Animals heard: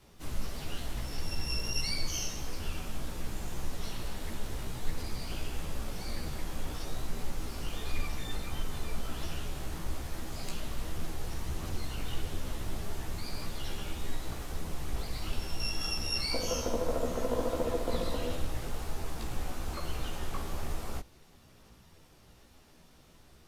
Black-throated Green Warbler, Eastern Wood pewee, Hermit Thrush, Pileated Woodpecker, Red-eyed Vireo